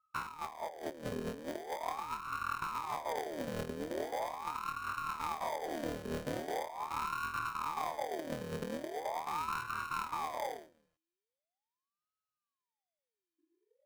Pulsing Drone Ambience 2
ambient, atmosphere, pulse, pulsing, spooky, thrill